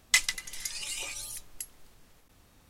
Swords Clash and Slide 2
Two swords collide and slide off of each other.